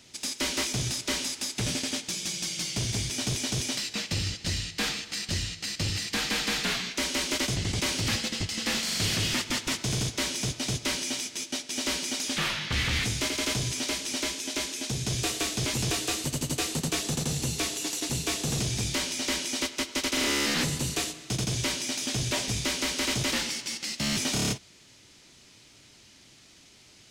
breaks feb28
Insane amen break programming with some decent reverb. Sorry, again not sure of the bpm, but it should say somewhere in the ID3 tag what it is.
fast, break, amen, beat, breakcore